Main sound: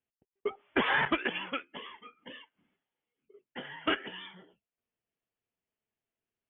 cough